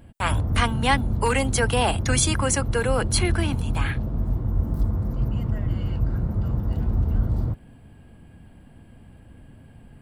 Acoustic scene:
car